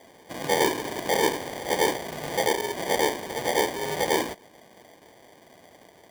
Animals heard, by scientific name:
Boana albomarginata